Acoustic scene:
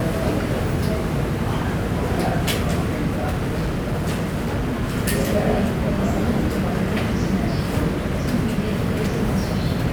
subway station